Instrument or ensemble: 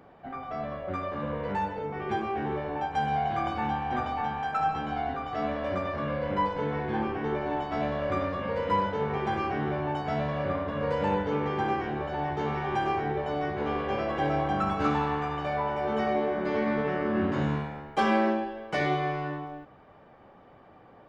solo piano